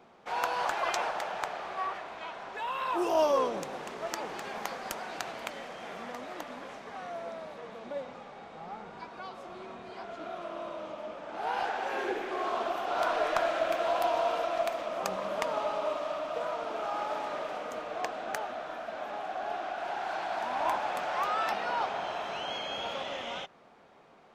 First test with Zoom H2 in Feyenoord stadium. Compilation of sounds from first part of the match. Players entering the pitch, a goal and "panna" by Jerson Cabral.
atmosphere, holland, stadium